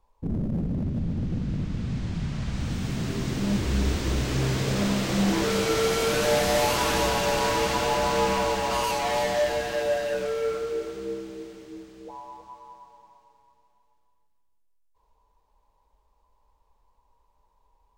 A fast building white noise with added filter sweep and fade-out, layered with a pulsating synthesized bass tone with a slow attack and an affected decay.
Attack, Sweep, Atmospheric, Filter-sweep, Synthesizer, Synth, Noise, White-noise, Atmosphere, Harsh, Bass, Filter